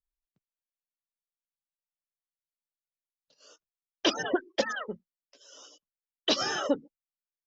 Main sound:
cough